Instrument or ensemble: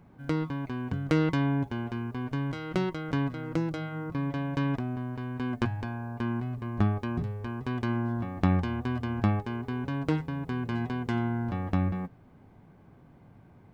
acoustic guitar